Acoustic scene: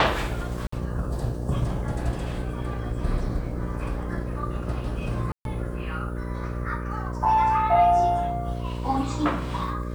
elevator